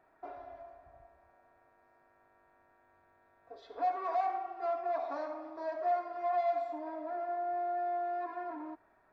muezzin speaker nah
muezzin through speaker recorded in mirleft 2012
info from BACKLASH12:
"""this is called "azaan" the imaam of the masjid(mosque) recite it to let all know that it's time for Namaz"""
field-recording, muezzin, Namaz, mirleft, masjid, speaker, azaan